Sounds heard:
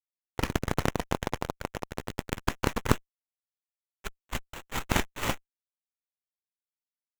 domestic sounds and home sounds